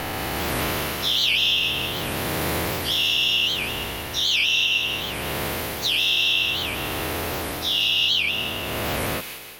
This Carolina Wren was braving a very cold, gusting cold front in early January. Recording made in a small midwestern town using my Zoom H4-N recorder and its own internal microphones set at a record volume of 80.
**Note that since there were some strong north winds, you will hear the wind/roar in the background, but this Wren just seemed oblivious to it.
Thryothorus-ludovicianus, field-recording, forest, woods, birdsong, nature